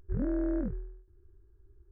PPG 018 Acidic Bleep Tone E1
This sample is part of the "PPG
MULTISAMPLE 018 Acidic Bleep Tone" sample pack. It make me think of a
vocoded lead and/or bass sound with quite some resonance on the filter.
In the sample pack there are 16 samples evenly spread across 5 octaves
(C1 till C6). The note in the sample name (C, E or G#) does indicate
the pitch of the sound but the key on my keyboard. The sound was
created on the Waldorf PPG VSTi. After that normalising and fades where applied within Cubase SX & Wavelab.
ppg, lead, bass, multisample, vocoded